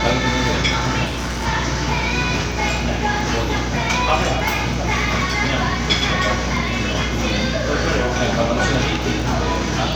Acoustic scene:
crowded indoor